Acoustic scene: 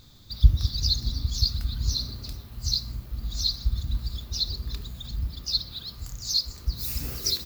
park